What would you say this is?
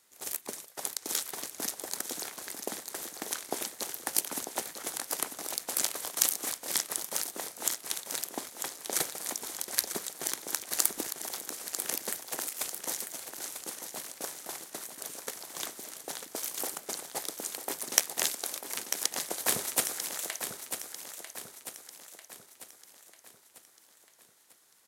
recorded with Olympus DM-550, walking on pieces of bark with shoes